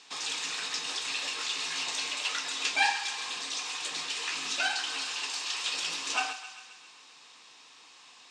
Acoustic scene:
restroom